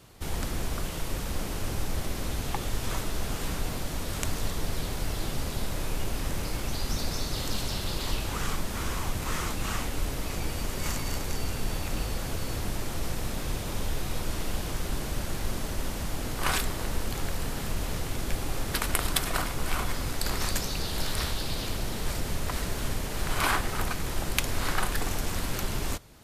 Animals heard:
Northern Waterthrush, Ovenbird, White-throated Sparrow